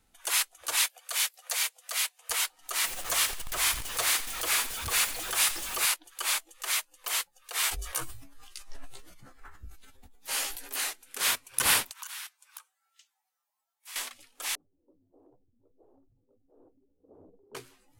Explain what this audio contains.
Spray Bottle sounds
febreeze, spray, spray-bottle